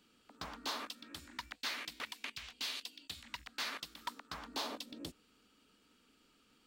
Remix Clap FX
A cool rhythm at 123 BPM.